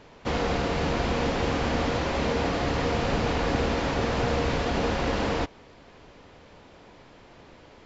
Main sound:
fan